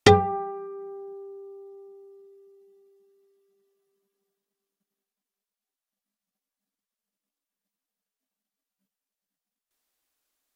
Single note 12th fret E (1st) string natural harmonic. If there are any errors or faults that you can find, please tell me so I can fix it.